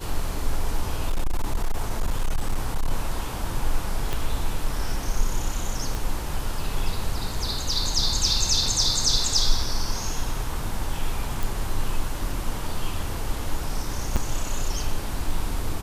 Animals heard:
Black-throated Blue Warbler, Northern Parula, Ovenbird, Red-eyed Vireo